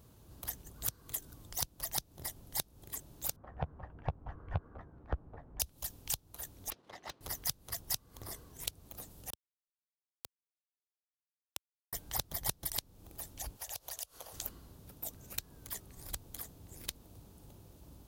Recorded with: Zoom H6 (XY Capsule)
Asmr of a scissor being opened and closed with high gain.